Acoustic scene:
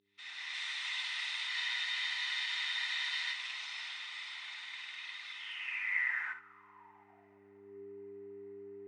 street